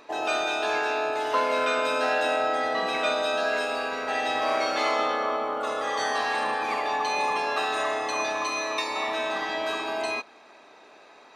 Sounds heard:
chime, bell